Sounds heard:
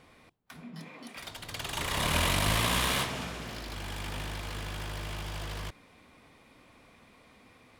accelerating and revving and vroom, engine